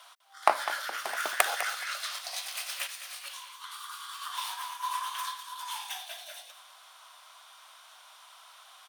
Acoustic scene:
restroom